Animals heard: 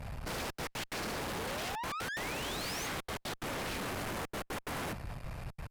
Black-headed Grosbeak, Hermit Thrush, Orange-crowned Warbler